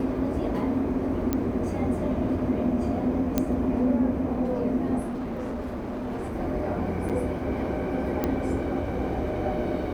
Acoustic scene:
subway